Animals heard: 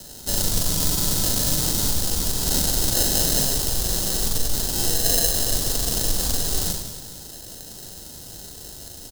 Chestnut-sided Warbler, Eastern Wood pewee, Red-eyed Vireo, Wood Thrush